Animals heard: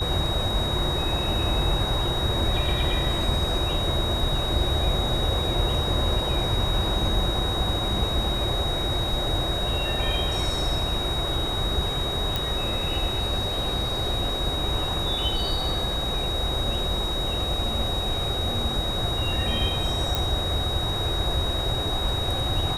American Robin, Song Sparrow, Wood Thrush